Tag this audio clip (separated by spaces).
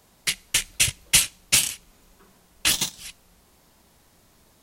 brush hits objects random scrapes taps thumps variable